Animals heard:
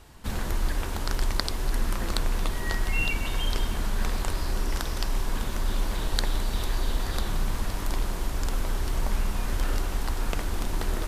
Hermit Thrush, Northern Parula, Ovenbird